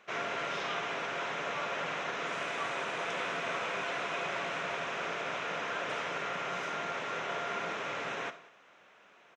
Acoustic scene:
subway